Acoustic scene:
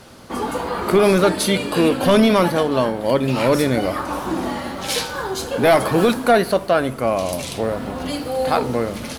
cafe